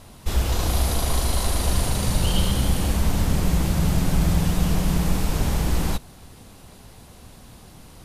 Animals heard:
Blue-headed Vireo, Red Squirrel